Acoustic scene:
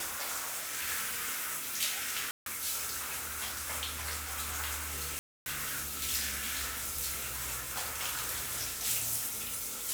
restroom